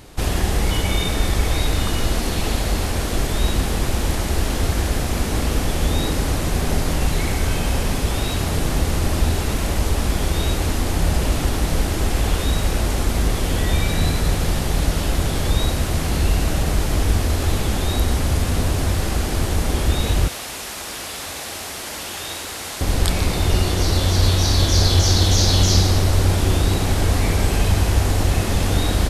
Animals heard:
Eastern Wood-Pewee, Ovenbird, Wood Thrush